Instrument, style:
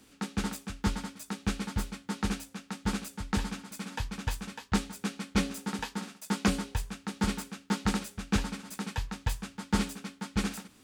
drum kit, latin